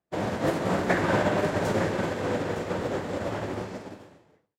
140814 Graz MainStationInt R
Surround field recording of the concourse in the main railway terminal in Graz/Austria. Trains can be heard arriving and leaving in the background, people talking and walking in the mid and near field. At the end of the recording (4:31) an arriving train is announced on the PA system.
Recorded with a Zoom H2.
These are the REAR channels of a 4ch surround recording, mics set to 120° dispersion.
ambiance, busy, city, Europe, field-recording, footsteps, Graz, hall, interior, PA, people, public, railway, train, urban